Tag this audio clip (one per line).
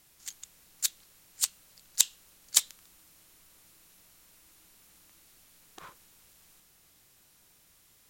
blowing
fire
lighter